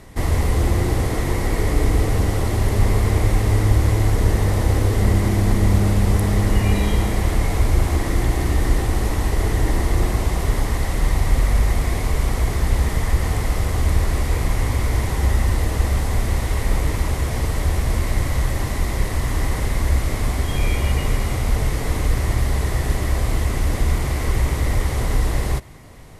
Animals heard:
Wood Thrush